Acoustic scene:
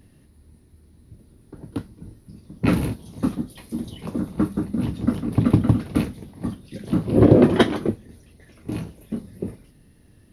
kitchen